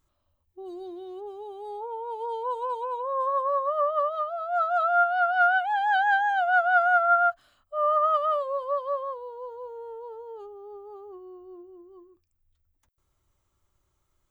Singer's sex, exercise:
female, scales